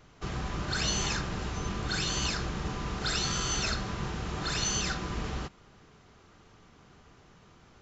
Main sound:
slide rail